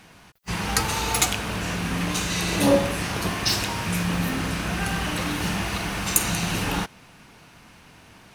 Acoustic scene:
restaurant